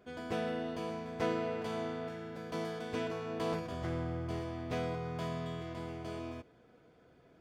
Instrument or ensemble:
acoustic guitar